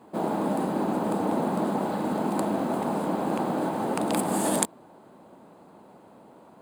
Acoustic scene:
car